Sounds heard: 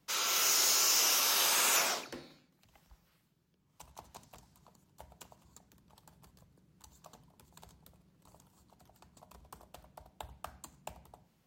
keyboard typing, vacuum cleaner